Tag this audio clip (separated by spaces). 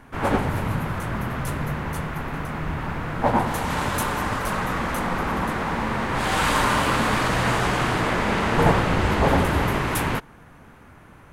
field-recording seoul traffic korea car